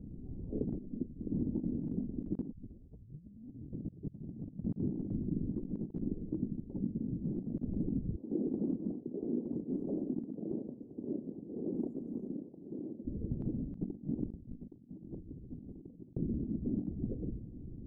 tools rummaging through tools ext metal debris